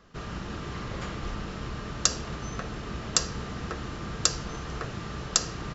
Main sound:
valve